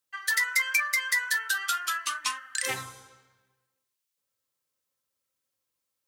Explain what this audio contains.
Cartoon Game Zany Ending
Cartoon, Ending, Game, Zany